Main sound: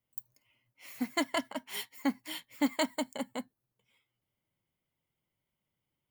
laughter